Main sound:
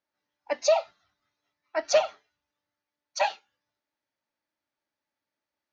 sneeze